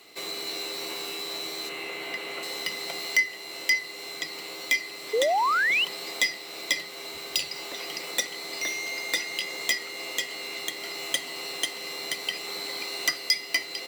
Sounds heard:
cutlery dishes, phone ringing, vacuum cleaner